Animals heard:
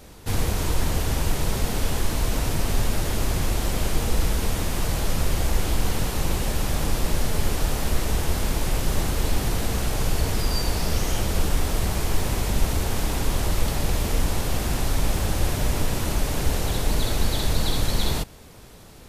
Black-throated Blue Warbler, Ovenbird